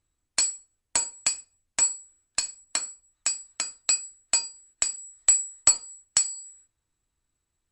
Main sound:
hammer